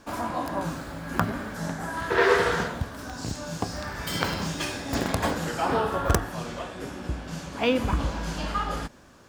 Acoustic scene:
cafe